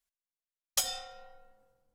#5 Metal Bang
Bang, Bonk, Hit, Impact, Metal, Metallic, Thump